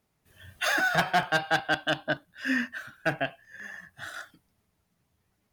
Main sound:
laughter